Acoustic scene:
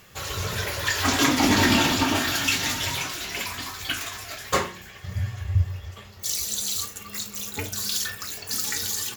restroom